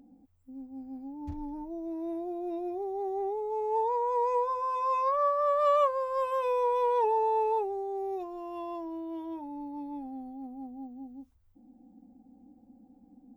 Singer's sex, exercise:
male, scales